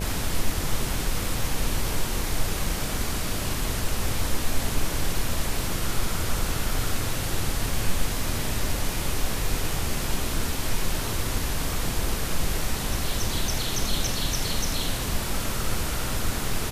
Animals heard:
Black-throated Green Warbler, Ovenbird